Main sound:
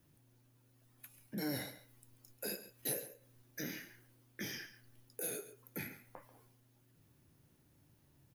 throat clearing